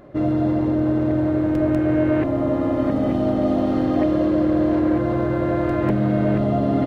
A soft and relaxing sound made from Rhodes sounds, a lot of reverb, some granular synthesis and some pitch and speed adjustments. Perhaps a good intro to something.
ambient, granular, quiet, relaxing, sound-design